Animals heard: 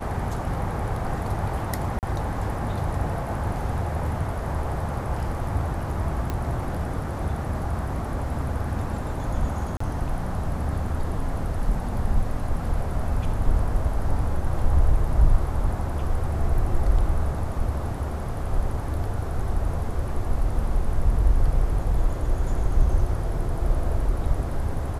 Common Grackle, Downy Woodpecker